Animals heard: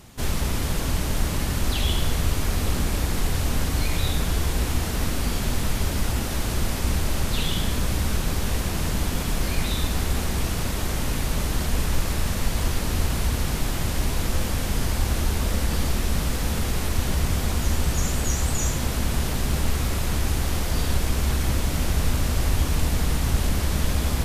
Black-and-white Warbler, Blue-headed Vireo